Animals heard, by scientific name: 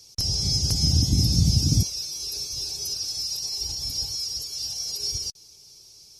Thopha saccata